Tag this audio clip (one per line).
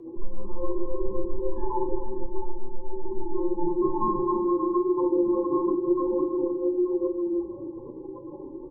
ambient
artificial
dreamy
drone
evolving
multisample
pad
smooth
soundscape